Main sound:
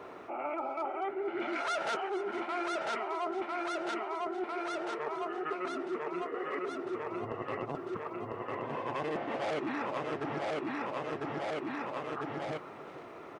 crying